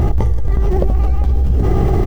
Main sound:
mosquito